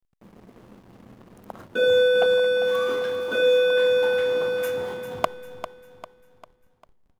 This is a common middle school High school Bell Tone Like my other one but shorter
keys, instrument, common, horror, sound, hammer, harp, tone, string, tension, School, hit, sustain, piano, spooky, acoustic, hand-inside, pedal